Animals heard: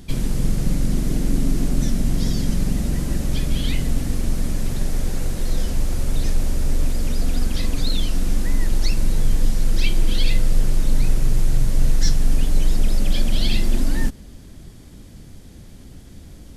Chinese Hwamei, Hawaii Amakihi, House Finch